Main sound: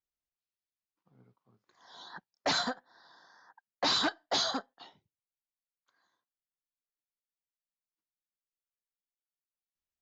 cough